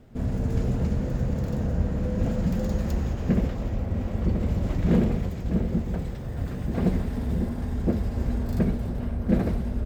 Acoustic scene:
bus